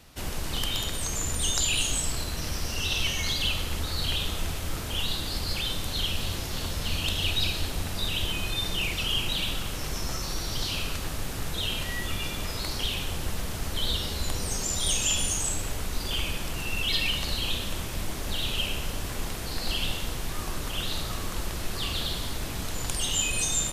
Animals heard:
American Crow, Black-throated Blue Warbler, Blackburnian Warbler, Chestnut-sided Warbler, Ovenbird, Red-eyed Vireo, Wood Thrush